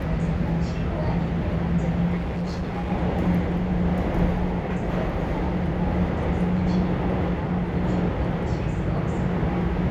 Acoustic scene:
subway